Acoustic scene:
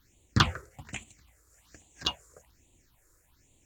kitchen